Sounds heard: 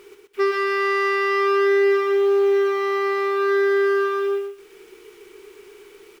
wind instrument and woodwind instrument, musical instrument, music